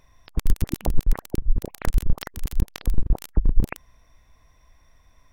Boiling Liquid
Synthesized sound that reminds of boiling some kind of liquid.